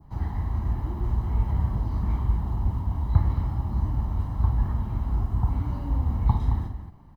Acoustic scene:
park